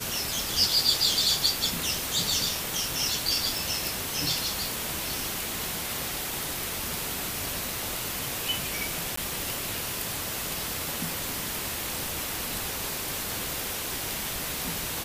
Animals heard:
Speckled Mousebird